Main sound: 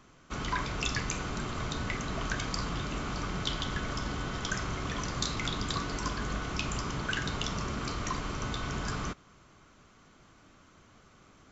pump